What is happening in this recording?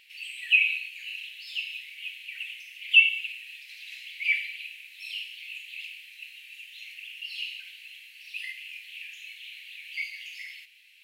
Arrival Forest small
The rain forest is located at the surroundings of Liamuiga Volcano
field-recording, kitts, volcano, st, rain-forest, island